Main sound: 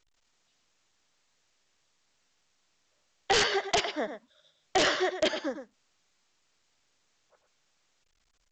cough